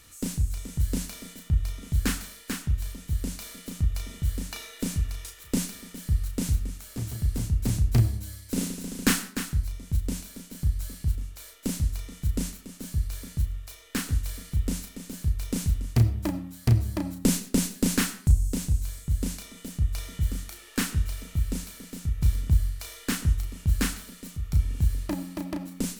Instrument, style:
drum kit, afrocuban